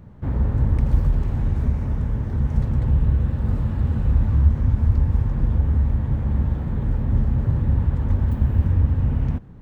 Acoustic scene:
car